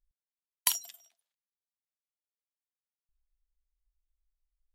Breaking Glass 06
break, breaking, glass, shards, shatter, smash